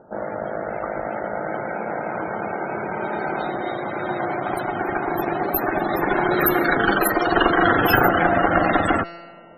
Auto Rickshaw - Approach, Stop
Bajaj Auto Rickshaw, Recorded on Tascam DR-100mk2, recorded by FVC students as a part of NID Sound Design workshop.
Tuk, India, Auto, Ric, Rick, Autorickshaw, Richshaw